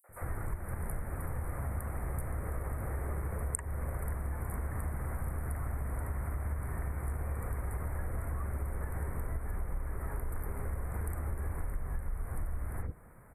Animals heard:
Canada Goose